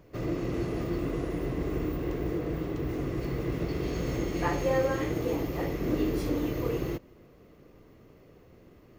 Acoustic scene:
subway